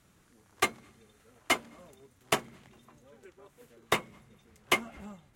Train station winter a man is breaking the ice on the wheels.
Mic: Schoeps mstc64 ortf Stereo
Recorder: Zaxcom Nomad
Date winter 2013